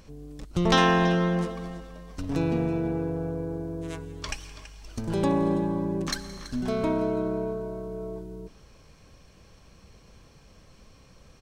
slow, dreamy, 7th chords played on a nylon string guitar.
chord, nylon